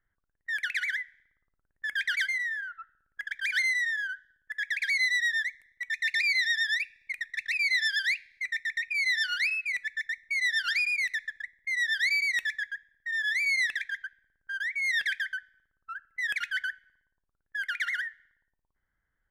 I made this sound in a freeware synthesizer (called fauna), and applied a little reverb.
alien, animal, animals, creature, critter, dolphin, dolphins, sea, space, synth, synthesized